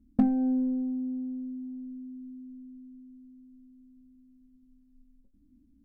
Small guitar I picked up at a consignment store up the coast a ways... I tried putting regular guitar strings on it but they seem too strong for the tuners. This is one of the original strings (D) that were left on it. Recorded with Behringer B1 through UB802 to Reaper and edited in Wavosaur.